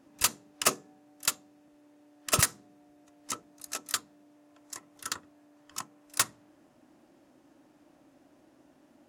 The coin-tray from an old coin-operated washing machine being pressed in. Series of instances.
slot-loaded, dryer, washing-machine, tray